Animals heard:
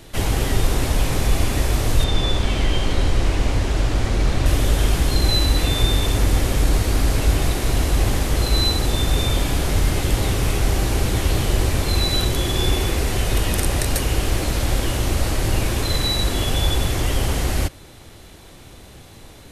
Black-capped Chickadee